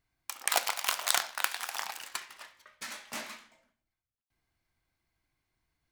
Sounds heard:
crushing